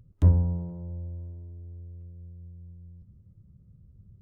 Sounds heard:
bowed string instrument, musical instrument, music